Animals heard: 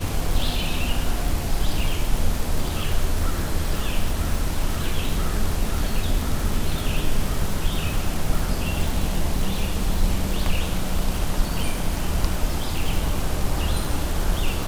Red-eyed Vireo